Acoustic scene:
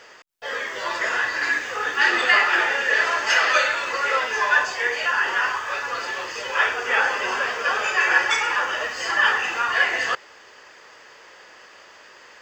crowded indoor